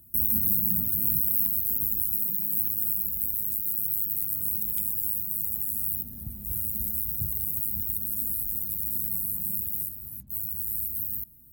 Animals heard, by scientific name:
Roeseliana roeselii